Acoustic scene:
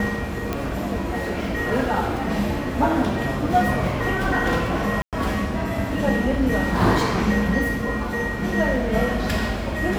cafe